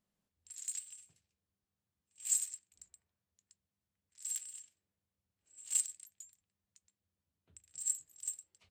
Handling a metal chain